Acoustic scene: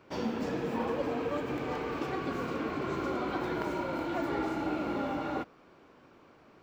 subway station